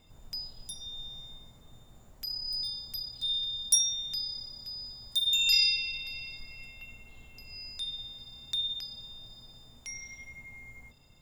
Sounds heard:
chime, bell